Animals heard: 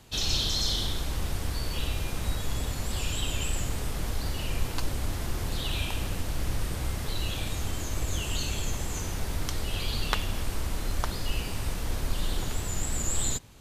Black-and-white Warbler, Hermit Thrush, Ovenbird, Red-eyed Vireo